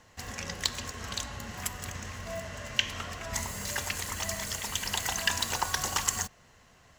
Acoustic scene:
restroom